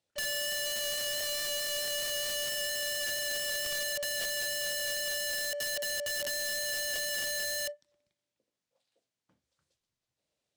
long tone vibrato pan pipe D2
d2, pan